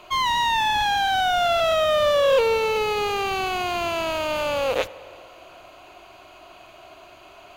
Me playing on my crackle-box I made myself. Recorded on a cheap mic. 3.47 min of nice Samples. You need to cut by yourself.